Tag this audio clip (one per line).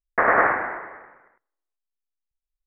shot
shoot
gun
shooting
sfx
rifle
distant
weapon
gunshot
pistol
firing